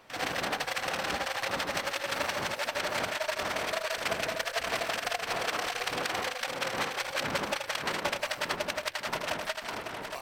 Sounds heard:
rattle